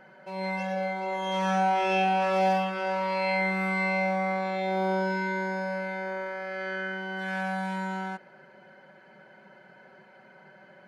A drone-like sound, made with Absynth.
industrial, spooky, tone, mechanical, moving, drone, eerie